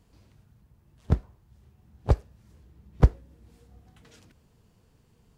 Hit Punch Golpes fuertes
Hitting lots of clothes